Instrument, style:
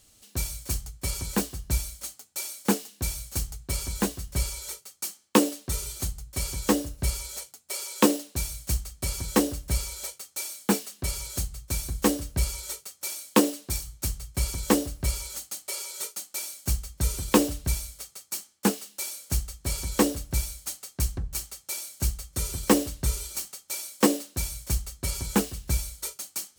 drum kit, hiphop